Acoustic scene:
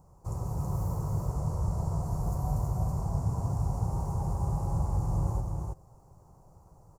subway